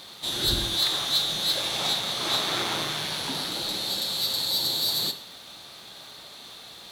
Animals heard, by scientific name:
Neocicada hieroglyphica